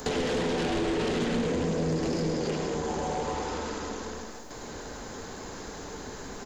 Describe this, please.
Other than cutting, slicing-- no effects were applied. A wooshy-mechanical sound.
Effect, Effects, Machine, Machinery, Mechanical, ToiletTrollTube, Woosh